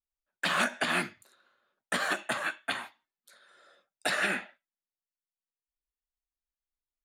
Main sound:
cough